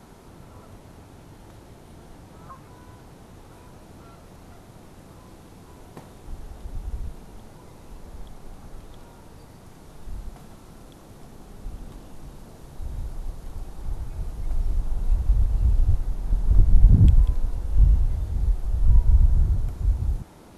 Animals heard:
Canada Goose